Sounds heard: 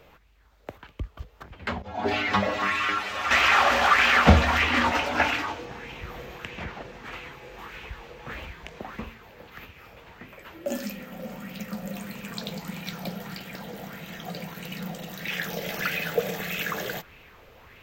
footsteps, running water, toilet flushing